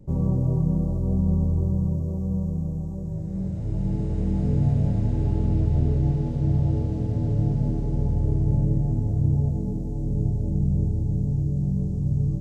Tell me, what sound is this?
relaxation music #34
Relaxation Music for multiple purposes created by using a synthesizer and recorded with Magix studio.
voices, relaxation, meditative